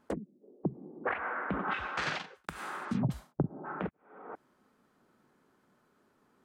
glicz 0001 1-Audio-Bunt 5
bunt, NoizDumpster, synthesized, noise, tracker, breakcore, digital, harsh, electronic, drill, glitch, rekombinacje, lesson, synth-percussion, lo-fi, square-wave